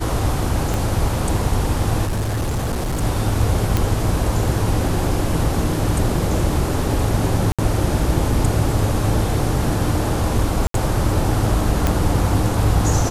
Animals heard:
Black-capped Chickadee